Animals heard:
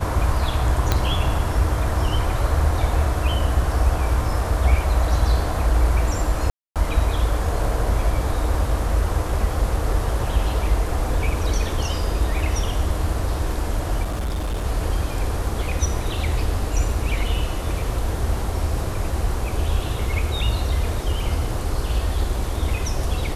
Gray Catbird